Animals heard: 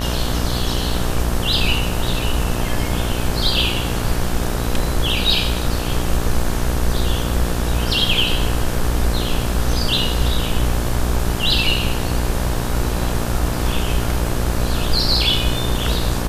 Eastern Wood pewee, Ovenbird, Red-eyed Vireo, Wood Thrush